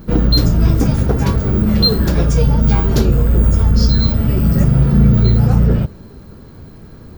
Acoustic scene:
bus